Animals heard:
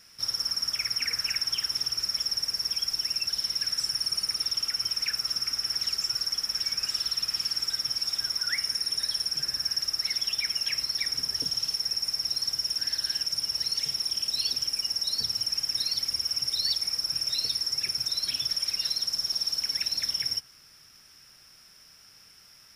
Pale White-eye